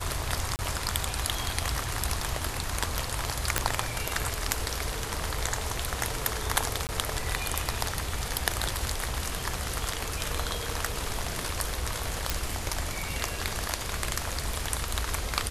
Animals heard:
Wood Thrush